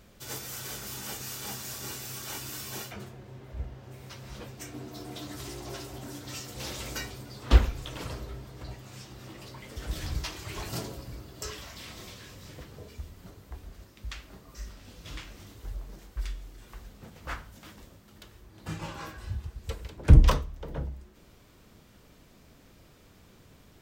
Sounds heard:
door open close, footsteps, running water